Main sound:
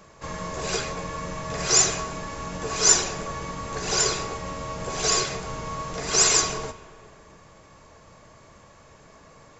slide rail